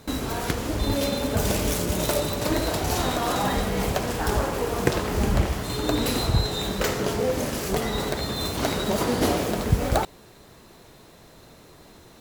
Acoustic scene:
subway station